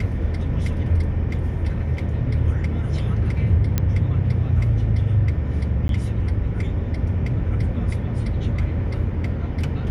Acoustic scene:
car